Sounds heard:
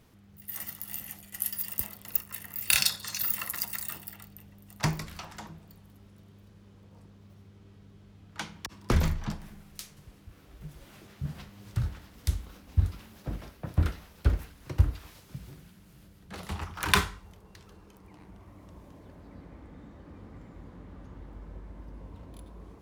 door open close, footsteps, keychain, window open close